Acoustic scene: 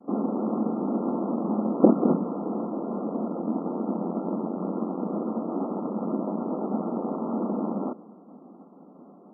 car